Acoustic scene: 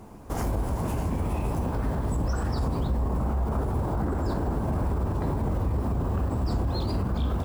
residential area